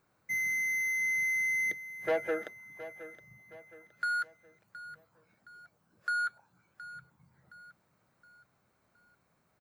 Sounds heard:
alarm